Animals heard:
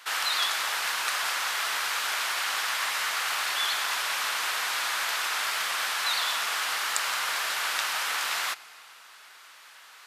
Blue-headed Vireo